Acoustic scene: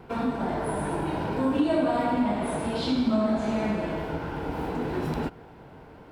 subway station